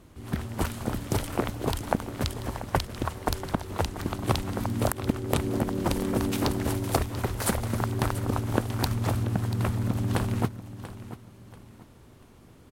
running in the woods
action, agile, forest, outside, running, woods